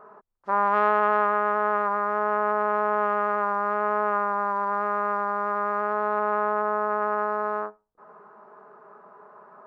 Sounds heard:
trumpet, brass instrument, musical instrument, music